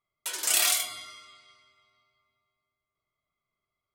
mar.gliss.resbars.updn2
Sample of marimba resonance pipes stroked by various mallets and sticks.